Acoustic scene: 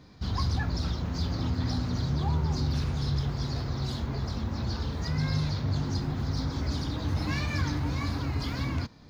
park